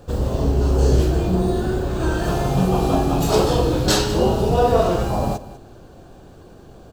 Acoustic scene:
restaurant